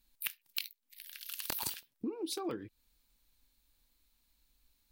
I Just Broke Some Old Brown Celery And It Left A Nice Refreshing Sent On My Hands. Anyways It Makes A Bone Crunch Sound I Guess
celery, crunch, crack, break, bone